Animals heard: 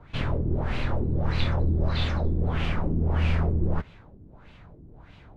Blue-headed Vireo, Ovenbird